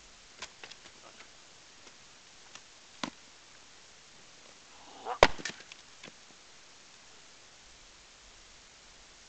Leña :: Firewood
En el bosque rajando gruesos troncos de leña para calentar las casas.
Invierno del 2015.
In the forest splitting thick logs of wood to heat homes madera.
Winter 2015.